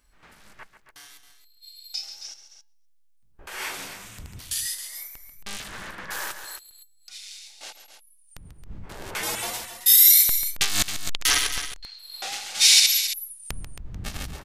Recording of a vcv rack patch that heavily relies on the Audible Instruments Modal Synthesizer